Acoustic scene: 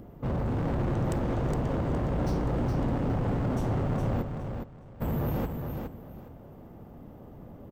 bus